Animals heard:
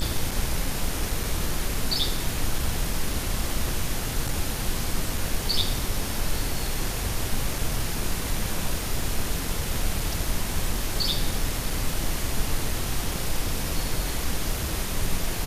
Black-throated Green Warbler, Golden-crowned Kinglet, Yellow-bellied Flycatcher